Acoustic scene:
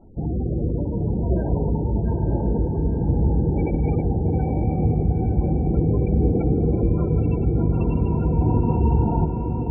subway station